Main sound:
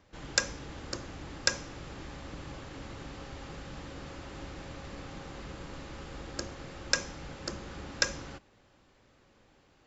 valve